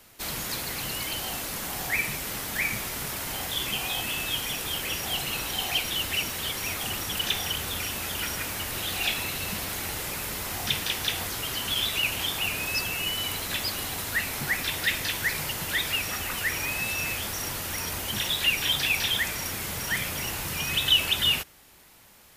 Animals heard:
Blue-naped Mousebird, Common Bulbul